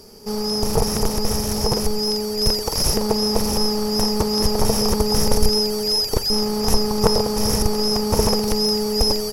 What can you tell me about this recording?
Modulated sinewave in the background with three sustained buzz sounds and random static/whitenoise.